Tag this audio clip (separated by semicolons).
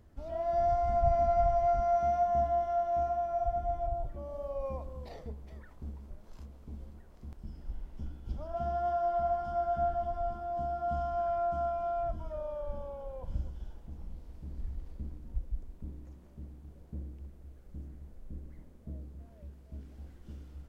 monk; tibetan; buddhist